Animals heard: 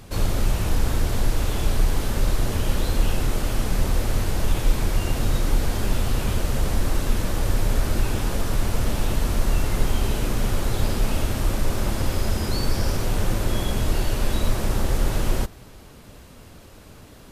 Black-throated Green Warbler, Hermit Thrush, Red-eyed Vireo